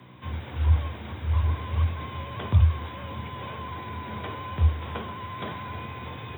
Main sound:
mosquito